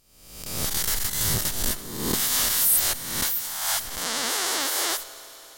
A czech guy named "staney the robot man" who lives in Prague build this little synth. It's completely handmade and consists of a bunch of analog circuitry that when powered creates strange oscillations in current. It's also built into a Seseame Street toy saxiphone. Some hissy noise sounds.